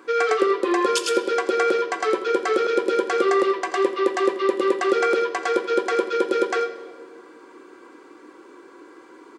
Pan flute and bongos festive melody.
bongos, festive, flute, melody, Pan